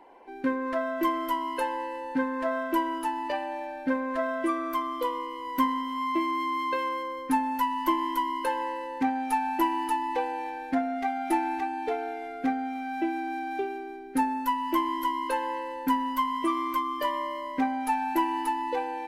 calm happy rpgTownBackground
Calm rpg town background music for a video game. 30 second theme that's looped three times.
background-music, calm, game, happy, loopable, music, rpg, town, video-game